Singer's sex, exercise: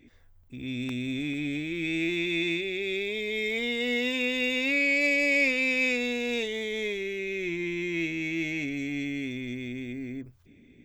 male, scales